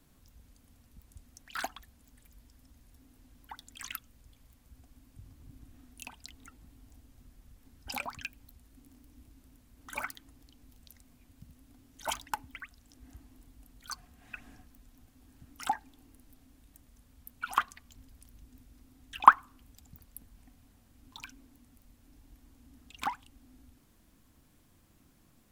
Water splashing. Recorded in a 5 gallon bucket, hand splashing water against sides of bucket.